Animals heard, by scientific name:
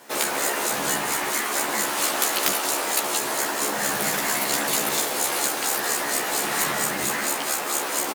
Chorthippus vagans